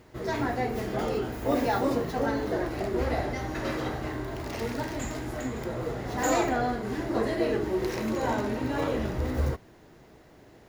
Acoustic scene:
cafe